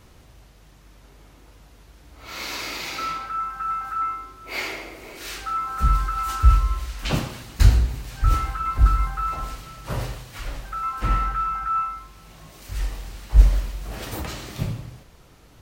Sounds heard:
footsteps, phone ringing